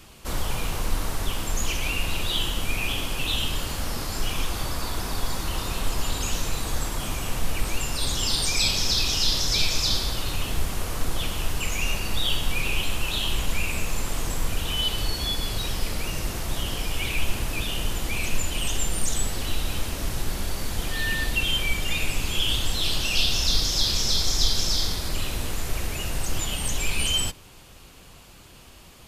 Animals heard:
Black-capped Chickadee, Blackburnian Warbler, Hermit Thrush, Ovenbird, Red-eyed Vireo, Scarlet Tanager